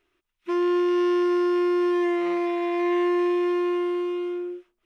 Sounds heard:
wind instrument and woodwind instrument, musical instrument, music